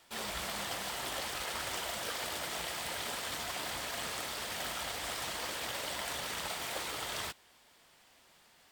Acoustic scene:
park